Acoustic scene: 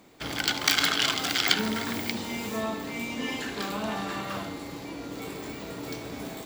cafe